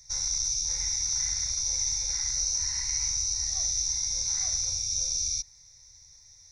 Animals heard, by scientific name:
Boana albopunctata, Boana lundii, Physalaemus cuvieri